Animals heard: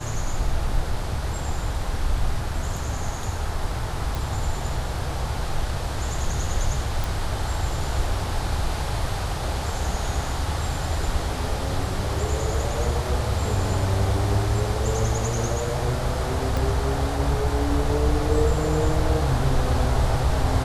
Black-capped Chickadee